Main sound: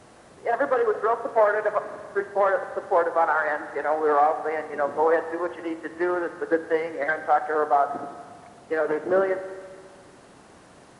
speech